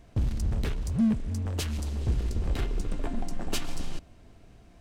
mushroom disco 2
breakbeat, distortion, loop